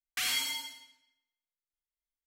New Skill 01
New skill!
This sound can for example be used in animes, games - you name it!
If you enjoyed the sound, please STAR, COMMENT, SPREAD THE WORD!🗣 It really helps!